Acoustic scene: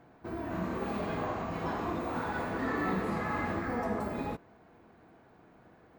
cafe